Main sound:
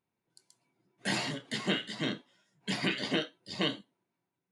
cough